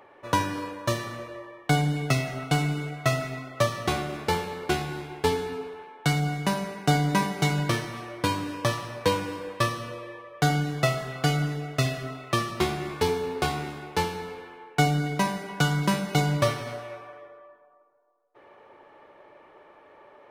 City Wind Synth Loop 1
Wide wandering synth melody made with FM synthesis.
[BPM: 110]
[Key: G minor]
110, 110-bpm, City, City-Wind, FM, FM-Synthesis, Frequency-modulation, G, Loop, Synth, Synth-Loop, Wind, bass, bpm, electronic, g-minor, harmonic, hybrid, key, key-of-g, minor, operator, rich, rich-timbre, stereo, thick, wide